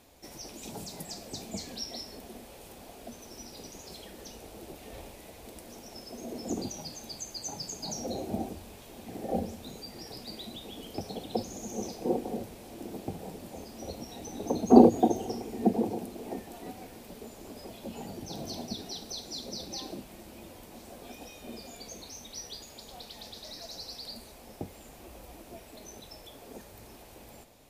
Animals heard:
African Emerald Cuckoo, Brown Woodland-Warbler